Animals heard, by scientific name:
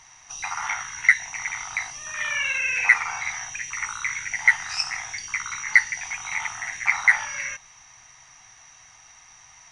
Dendropsophus minutus, Leptodactylus podicipinus, Phyllomedusa sauvagii, Physalaemus albonotatus, Pithecopus azureus